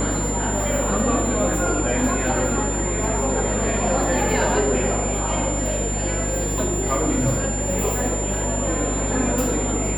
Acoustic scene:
crowded indoor